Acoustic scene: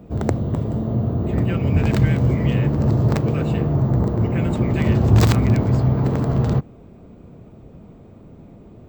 car